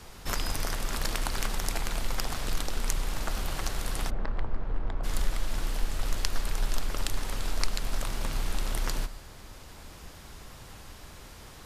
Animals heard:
Black-throated Green Warbler